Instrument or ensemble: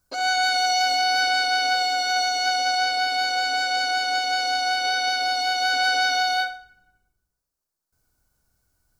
violin